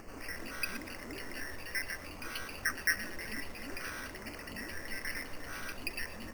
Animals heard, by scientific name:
Boana bischoffi, Leptodactylus latrans, Scinax perereca, Sphaenorhynchus surdus